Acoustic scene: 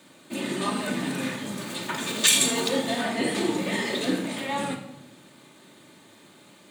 crowded indoor